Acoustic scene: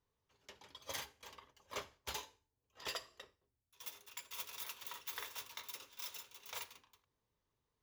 kitchen